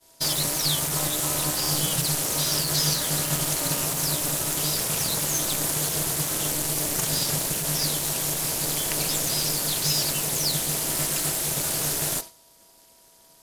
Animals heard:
Hawaii Amakihi